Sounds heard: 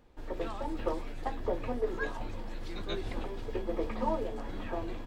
subway and metro and underground, rail transport, vehicle